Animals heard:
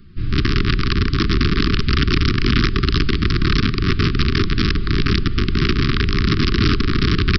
Black-throated Green Warbler, Red-eyed Vireo